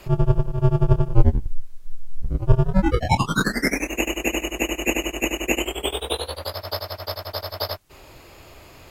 Series of industrial sounds from a virtual machine shop. Created in Granulab using real time adjustments of grain frequency, pitch and amplitude via midi and mouse. What is a malfunctioning pottery wheel doing in the machine shop, or is that a gyroscopic allusion?
synthesis, industrial, machine, texture, granular